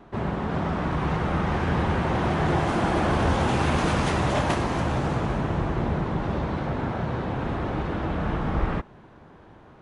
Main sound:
car